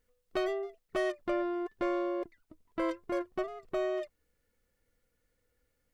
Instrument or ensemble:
acoustic guitar